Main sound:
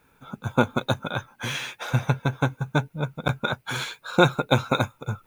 laughter